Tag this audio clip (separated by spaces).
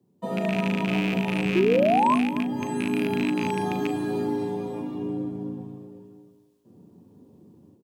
ambient artificial evolving pad soundscape space